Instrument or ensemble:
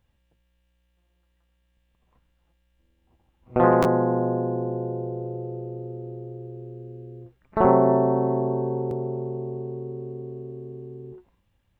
electric guitar